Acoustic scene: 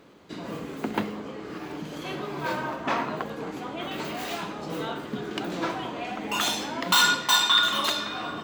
restaurant